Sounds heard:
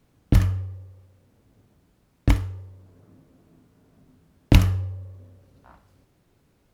thump and thud